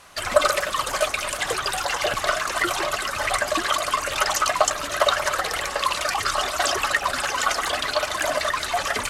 Puro lorisee ja solisee jäällä / Brook trickling in a frozen bed
Pieni puro, vesi lorisee ja solisee jäätyneessä uomassa, virtaa jään alle. Kultalan puro, jää. Sopii keväiseksi ääneksi.
Paikka/Place: Suomi / Finland / Inari
Aika/Date: 23.10.1976
Field-Recording, Finland, Ice, Luonto, Nature, Suomi, Tehosteet, Vesi, Water, Yle, Yleisradio